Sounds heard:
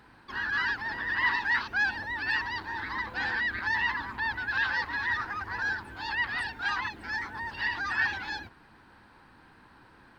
fowl, livestock and farm animals and working animals, animal